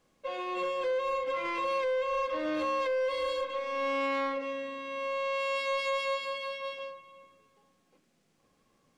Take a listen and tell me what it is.
Baroque Phrases on Violin. Improvising some kind of D Major Scale going Up and/or Down while adding some Ornamentation.